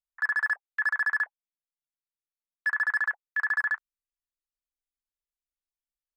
Phone Ringing Sound
cell phone ringing its a sound effect so you can use it in your production
calling, cell, mobile, phone, ring, telephone